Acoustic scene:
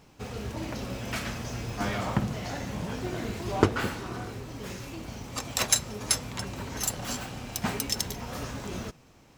restaurant